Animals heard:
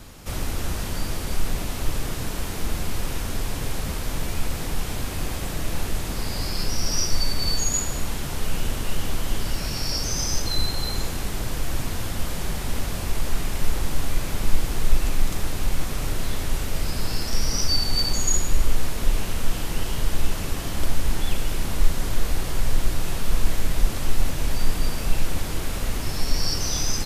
Black-throated Green Warbler